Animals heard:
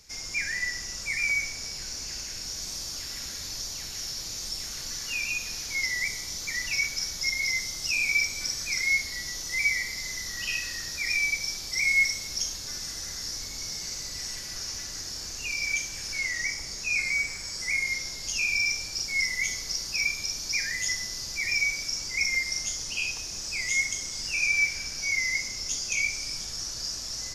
Black-faced Antthrush, Buff-breasted Wren, Hauxwell's Thrush